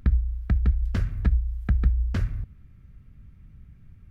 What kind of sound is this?
loop based on a capoeira backbeat. a korg drum patch tweaked in a VS880 digital recorder then exported through cubase. 120bpm
beat, capoeira, big, groove, 120bpm